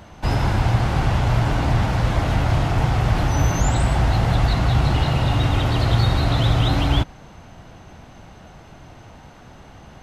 This bird song has pressure due to wind, but is pleasant to the ear, and a reminder of spring.